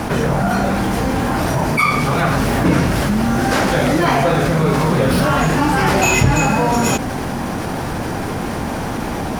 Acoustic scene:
restaurant